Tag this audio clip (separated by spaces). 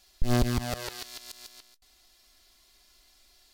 8bit videogame